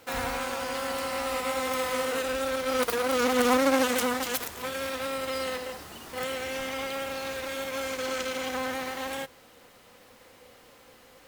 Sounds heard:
buzz, insect, wild animals, animal